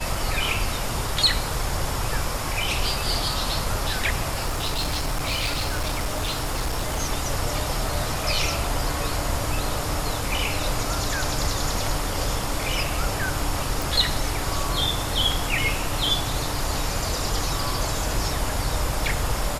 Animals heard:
Fork-tailed Drongo, Speckled Mousebird